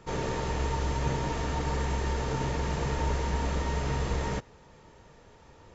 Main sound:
fan